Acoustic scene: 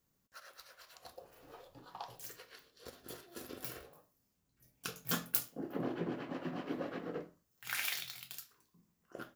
restroom